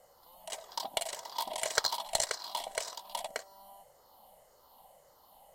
Recording of automatic change counter recorded direct with clip on condenser mic. From inside on the bottom with coins.